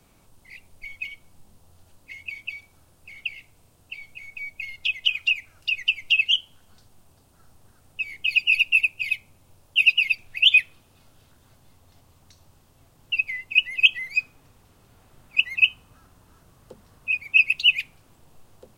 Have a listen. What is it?
Florida Mockingbird in my backyard
Just a quick recording before class today.
If you listen closely enough, there's some crows in the BG too.
Ambiance sound is the sound of a busy divided highway about 500 meters away. I processed this sound in Sony Sound Forge a bit to remove some of it.
Just beware, the sound file contains a slight camera double beep at 9 and 15 seconds, although for student film purposes I don't see any penalty for it. There's also some slight wind noise in the beginning since my clean foot sock didn't cover all of it, but same mind set as above, won't be too big a deal.
Here's a video
mockingbird, birds, bird, outdoor, sing, neighborhood, urban, florida-bird, florida-birds, song, mocking, nature, florida